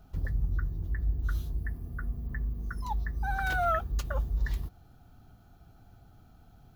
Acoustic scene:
car